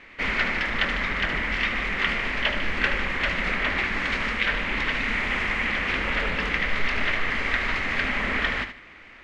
Wnd&Wvs&Msts
Windy day by the shore, near the boatyard. Processed. DR-05
Wind, sailboat-rigging, Ocean, processed, Waves, aluminium, sailboat-masts